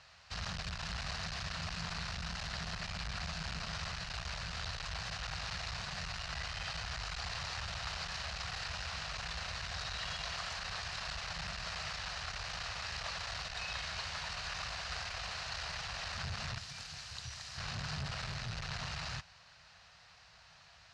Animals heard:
Wood Thrush